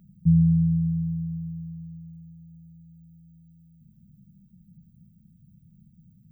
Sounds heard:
piano, keyboard (musical), musical instrument, music